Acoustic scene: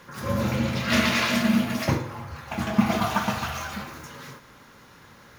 restroom